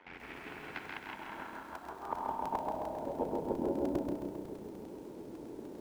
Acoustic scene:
subway